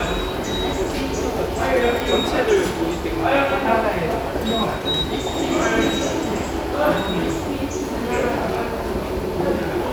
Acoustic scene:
subway station